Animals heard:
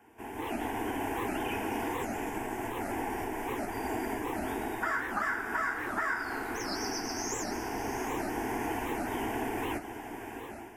American Crow, Black-throated Blue Warbler, Black-throated Green Warbler, Blackburnian Warbler, Eastern Wood pewee, Red-eyed Vireo, Scarlet Tanager